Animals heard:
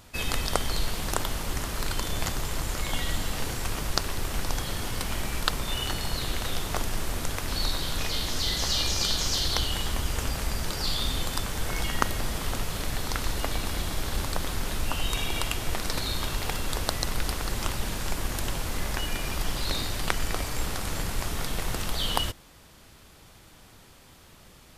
Blackburnian Warbler, Blue-headed Vireo, Ovenbird, Wood Thrush, Yellow-rumped Warbler